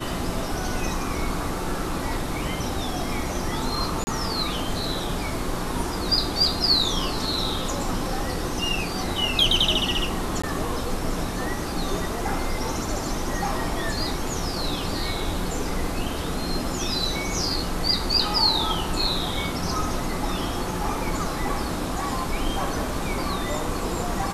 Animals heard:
Rufous-collared Sparrow, Slate-throated Redstart